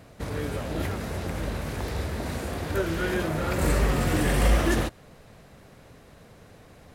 Moscow, downtown, november 2007. A street ambience with pedestrians walking by, cars passing slow. Near Red Square.
Nevaton MK47 and Sound Devices 744t.